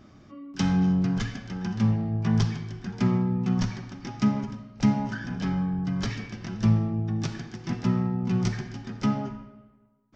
I created this loop with my guitar, 2 tracks with Reverb effect in Audacity
Take Care,